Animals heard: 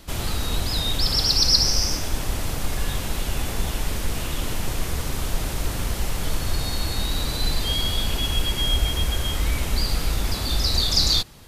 Black-throated Blue Warbler, Eastern Wood pewee, Ovenbird, Pine Warbler, White-throated Sparrow